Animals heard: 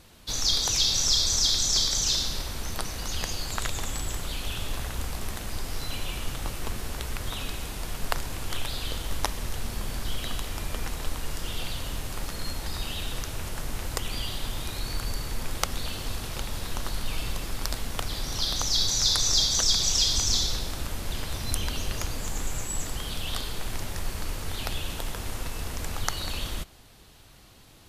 Black-capped Chickadee, Blackburnian Warbler, Eastern Wood pewee, Ovenbird, Red-eyed Vireo